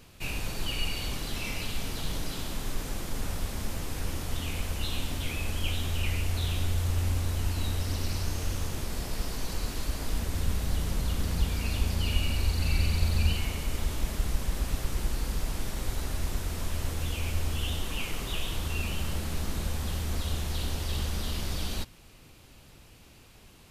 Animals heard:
American Robin, Black-throated Blue Warbler, Black-throated Green Warbler, Ovenbird, Pine Warbler, Scarlet Tanager